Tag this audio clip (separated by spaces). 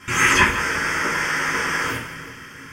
sweep shortwave